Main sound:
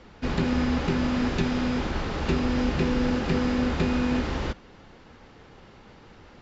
slide rail